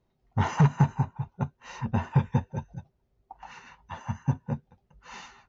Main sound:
laughter